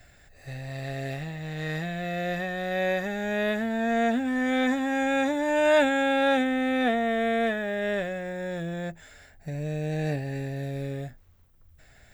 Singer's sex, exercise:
male, scales